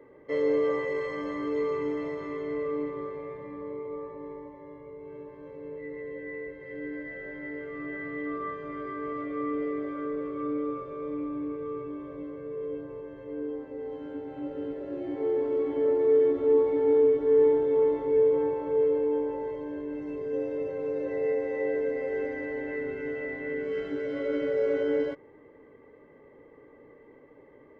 Mysterious Ambiance Music
Atmospheric mysterious ambiance track for many uses.
High quality - suitable for professional use.